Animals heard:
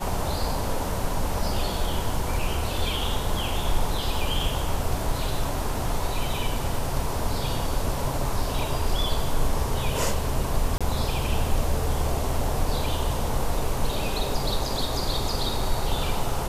Ovenbird, Red-eyed Vireo, Scarlet Tanager